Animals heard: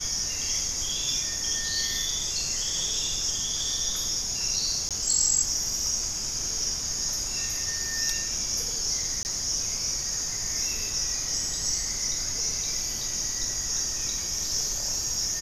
Amazonian Motmot, Black-faced Antthrush, Hauxwell's Thrush, Rufous-fronted Antthrush